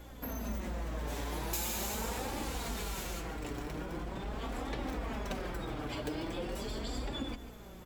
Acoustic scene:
street